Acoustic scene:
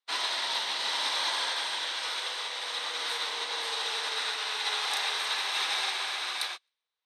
subway station